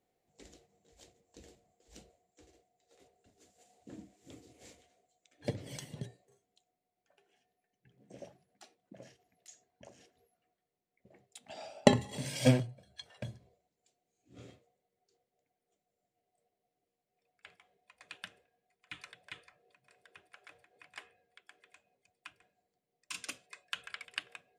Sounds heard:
footsteps, keyboard typing